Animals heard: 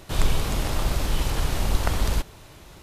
Red-eyed Vireo